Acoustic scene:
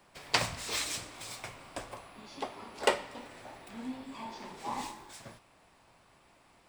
elevator